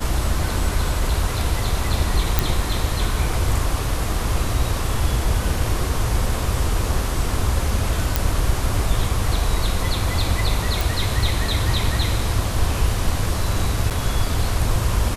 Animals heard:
Northern Cardinal